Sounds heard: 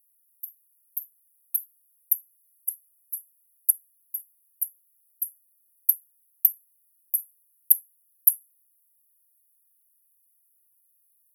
insect, wild animals, animal